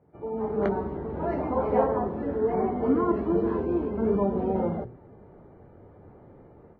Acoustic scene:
cafe